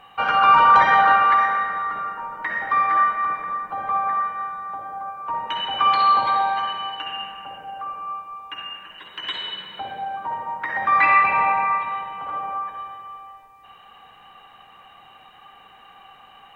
A bit eerie and mysterious sounding suspenseful piano improvisation.